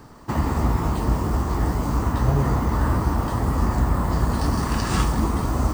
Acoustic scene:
park